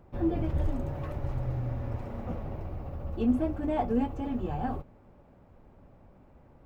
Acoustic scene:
bus